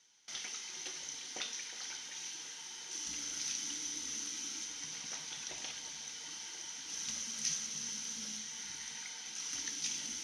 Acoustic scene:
restroom